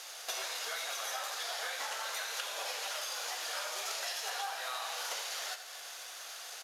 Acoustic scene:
crowded indoor